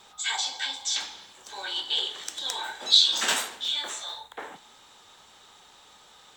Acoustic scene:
elevator